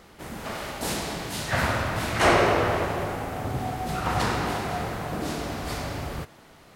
Church entering and leaving
A man enters through a old wooden door and walks to a bench where he opens a book. He the walks closer to the microphone to another bench and sits down and opens a book. A woman enters more quietly and sits down on a bench. They both leave.
Recorded in the church of Contra in Ticino (Tessin), Switzerland.